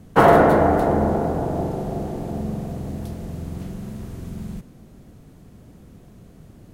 Metal Hit 12
A bunch of different metal sounds. Hits etc.
MetalHit, Steampunk, Weapon, Sword, Metal, Machinery, Industrial